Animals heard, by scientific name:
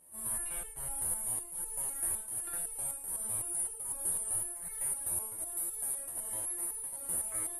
Okanagana occidentalis